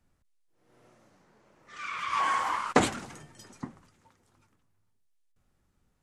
Slow down brake crash
break, car, crash, fast, handbrake